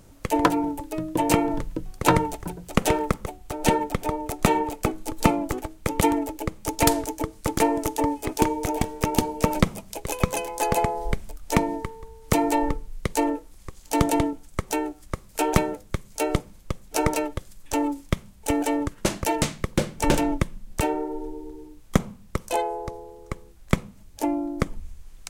SoundScape RB KarmeleVictorKarla
Soundscape made by pupils at the Ramon Berenguer school, Santa Coloma, Catalunya, Spain; with sounds recorded by pupils at Humpry David, UK; Mobi and Wispelberg, Belgium.
karla, ramon-berenguer, victor, soundscape, karmele